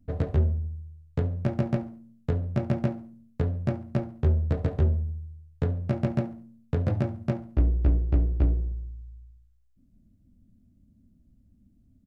Krucifix Productions 2018 African Drum Beat 2
Just an African sounding drum loop that I composed
African, drumbeat, drums, loop, percussion, percussion-loop, rhythm